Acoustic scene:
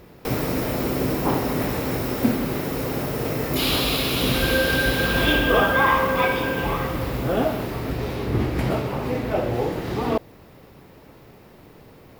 subway station